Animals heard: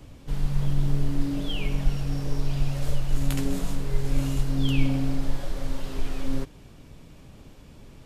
Black-capped Chickadee, Veery